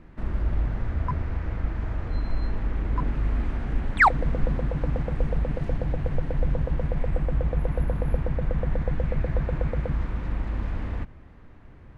Crosswalk "go" sound
Dublin 2018